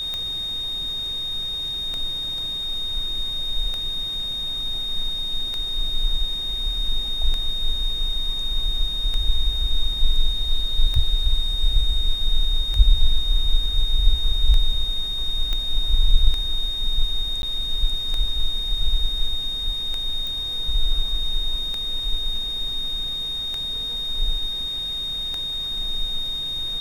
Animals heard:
Golden-crowned Kinglet, Yellow-rumped Warbler